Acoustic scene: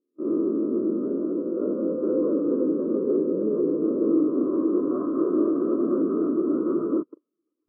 park